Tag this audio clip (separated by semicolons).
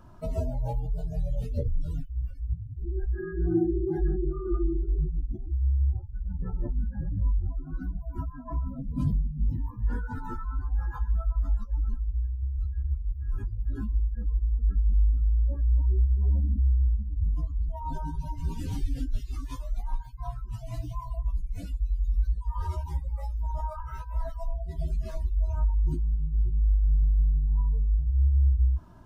My; Sound; Mall; Recording; Funny; Canimals; Cartoon